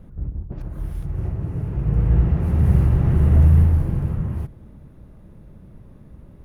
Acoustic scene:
bus